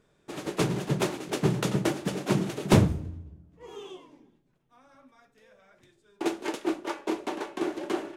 110611-001 bateria rehearsal tijuca style
Samba batucada rehearsal at the Berlin Carnival of Cultures June 2011 (Karneval der Kulturen). The band is playing the rhythm style of the Samba school of Tijuca from Rio de Janeiro, Brazil. Zoom H4n
bateria, batucada, berlin, bloco, brazil, caixa, carnaval, carnival, drum, escola, escola-de-samba, karneval, percussion, repinique, rio, rio-de-janeiro, samba, samba-groove, samba-rhythm, samba-school, tijuca